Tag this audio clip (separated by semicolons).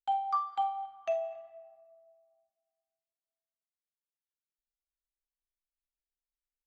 announcement; public; bus; busses; railway; trains; airport; station; railroad; airports; sound; jingle; train; transportation; stations; transport